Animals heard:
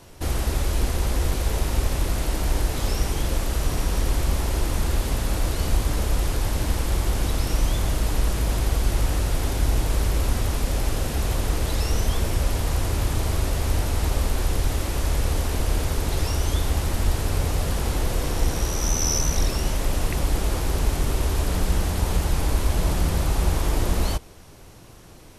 American Goldfinch